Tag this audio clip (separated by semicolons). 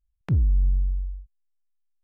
House; Drum; Electronic; Bass-Drum; Sample; Drums; Kick; EDM